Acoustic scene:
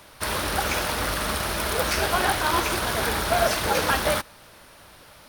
park